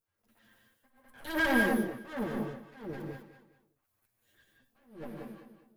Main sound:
throat clearing